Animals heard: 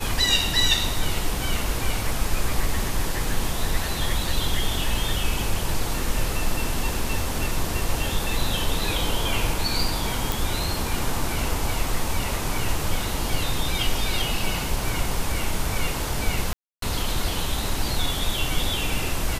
Blue Jay, Eastern Wood pewee, Mourning Warbler, Veery